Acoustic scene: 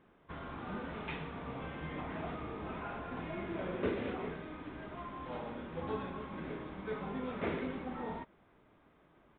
crowded indoor